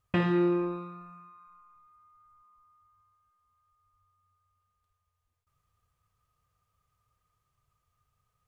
Tiny little piano bits of piano recordings
marcus, noise, horndt, sound, piano, sounds, live